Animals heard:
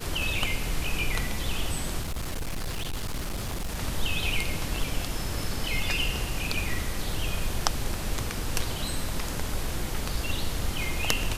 American Robin, Black-throated Green Warbler, Red-eyed Vireo